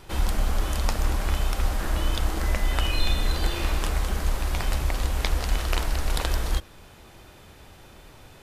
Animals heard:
Hermit Thrush, Red-breasted Nuthatch